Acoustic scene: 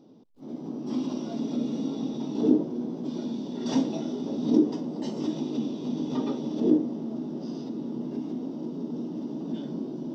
subway